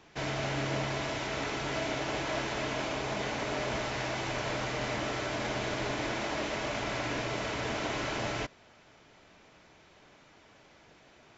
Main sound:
fan